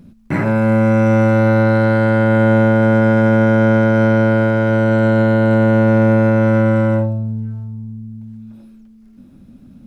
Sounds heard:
bowed string instrument, musical instrument, music